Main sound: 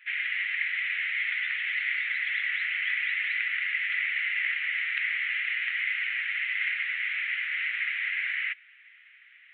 bird chirp